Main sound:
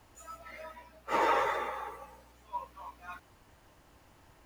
sigh